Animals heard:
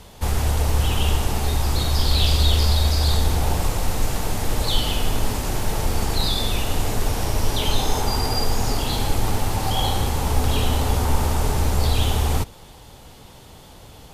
Black-throated Green Warbler, Ovenbird, Red-eyed Vireo